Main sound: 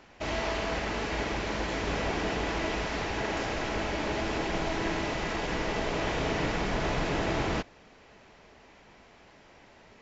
fan